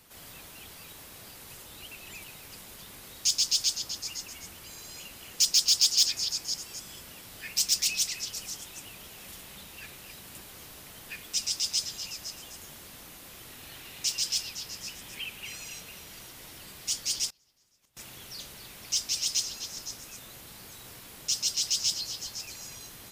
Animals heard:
Gray-backed Camaroptera, Tawny-flanked Prinia